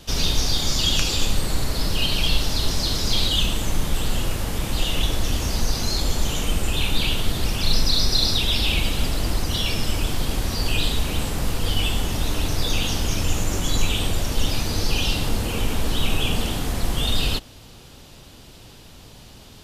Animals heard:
Blackburnian Warbler, Chestnut-sided Warbler, Common Yellowthroat, Mourning Warbler, Ovenbird, Red-eyed Vireo